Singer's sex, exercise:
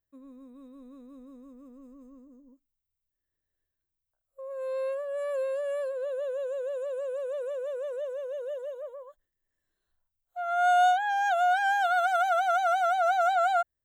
female, long tones